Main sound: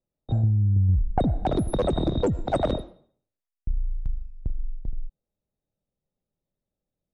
beep or bleep